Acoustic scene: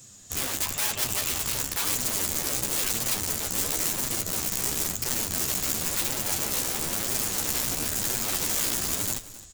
car